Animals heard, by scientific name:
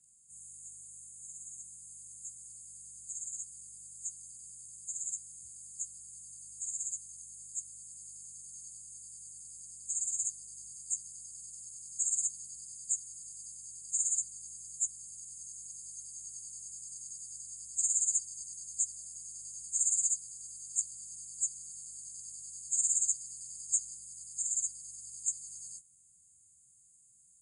Ancistrura nigrovittata